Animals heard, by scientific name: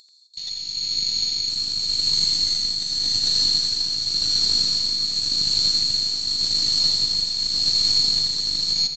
Oecanthus quadripunctatus